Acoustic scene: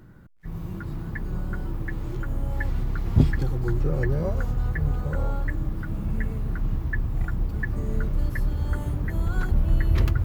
car